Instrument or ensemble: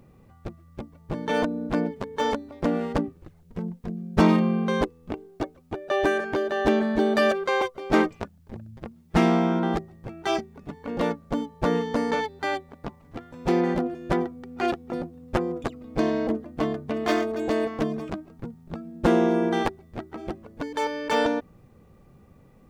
acoustic guitar